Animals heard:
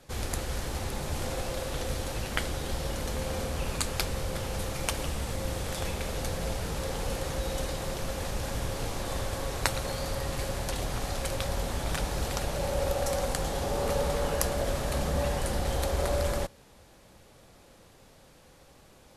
unidentified bird